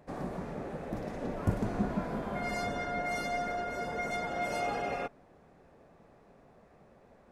Sounds recorded at the Lucha Libre - Mexican wrestling... we were sitting near the front. 'Super Porky' was one of the luchadores… Mexico City, December 2013. Recorded using Roland Edirol digital voice recorder.
wrestling, Luchadores, Mexico, Libre, Lucha